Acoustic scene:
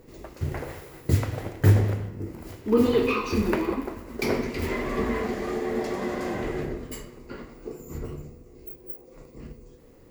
elevator